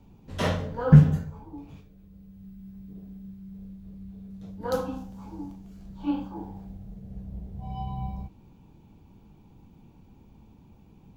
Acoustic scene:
elevator